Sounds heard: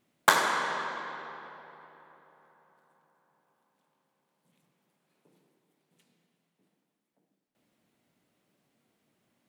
clapping, hands